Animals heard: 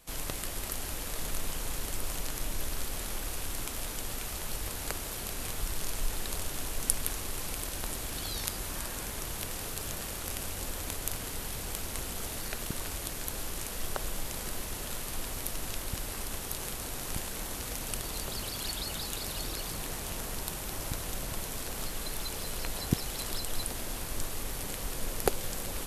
Hawaii Amakihi